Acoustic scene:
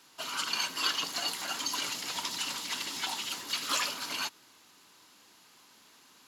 kitchen